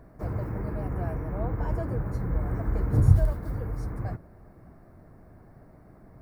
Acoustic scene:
car